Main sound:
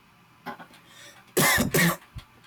cough